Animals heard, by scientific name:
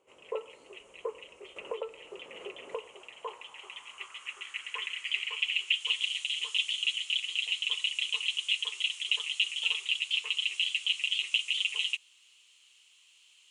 Boana faber, Dendropsophus minutus, Sphaenorhynchus surdus